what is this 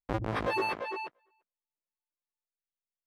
weird synth
A quirky synth note I made on a softsynth.
electric, synth